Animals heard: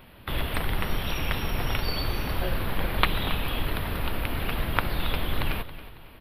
Black-throated Green Warbler, Red-eyed Vireo